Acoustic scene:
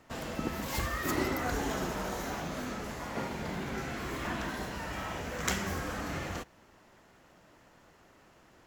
crowded indoor